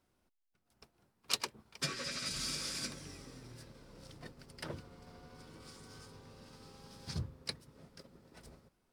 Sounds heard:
engine, car, motor vehicle (road), vehicle